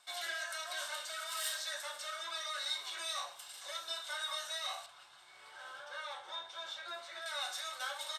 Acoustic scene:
crowded indoor